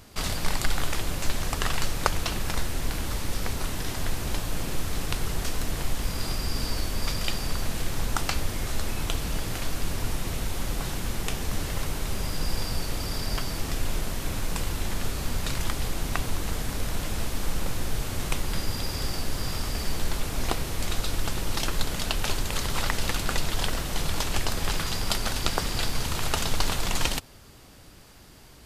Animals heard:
Dark-eyed Junco, Swainson's Thrush